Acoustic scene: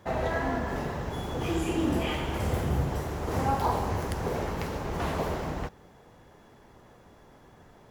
subway station